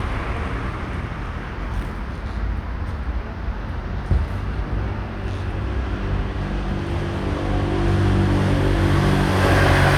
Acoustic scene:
street